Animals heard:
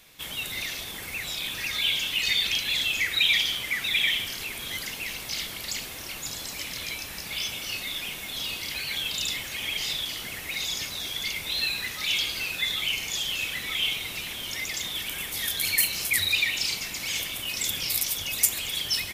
White-browed Robin-Chat